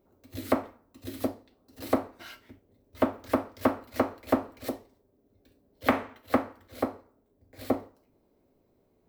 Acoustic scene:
kitchen